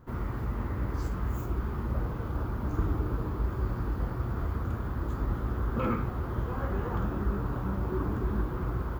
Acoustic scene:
residential area